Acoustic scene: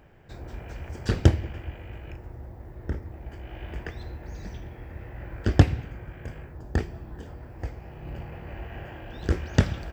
park